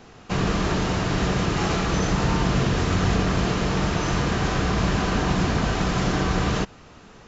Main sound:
fan